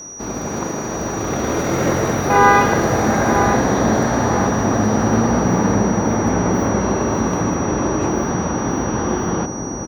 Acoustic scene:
street